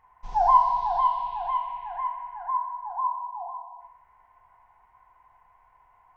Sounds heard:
bird vocalization and bird call and bird song, bird, wild animals, animal